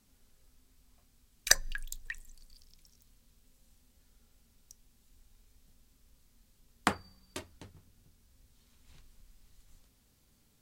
ring drop water 2
wedding ring drop at water. recorded Audiotechnica 4040 / ROLAND OCTA CAPTURE